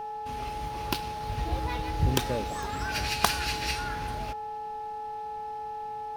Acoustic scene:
park